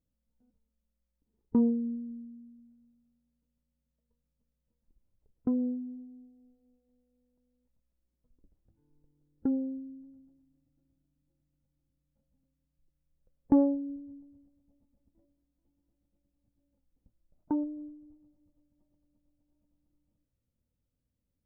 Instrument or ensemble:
electric guitar